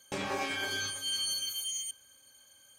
scarysplit - cutrev6
scary, noise, industrial, aggrotech